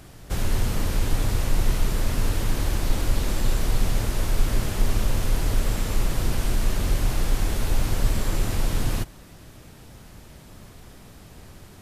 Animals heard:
Hermit Thrush